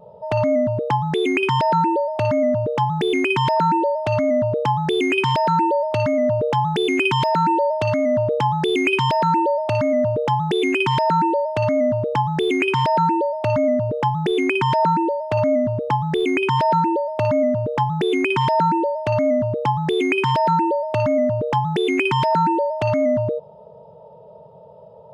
Unused Sequence that I recorded using my modular analog synth